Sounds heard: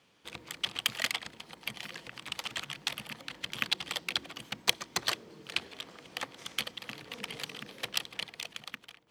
computer keyboard, typing, domestic sounds and home sounds